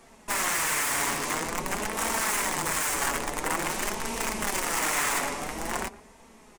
At the punt de reciclatge on Ramon Turro in Barcleona. Standing just inside the warehouse door as they sorted the waste with their machines. This is a short percusssive section of the soundscape.
Recorded on a Tascam Dr-2D.
Dr-2D, ecological, Campus-Gutenberg, Tascam, percussive, machines, Engineering, technology, industial, recycling